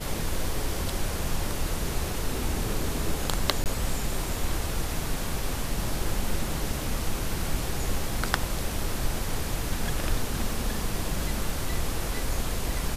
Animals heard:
Bay-breasted Warbler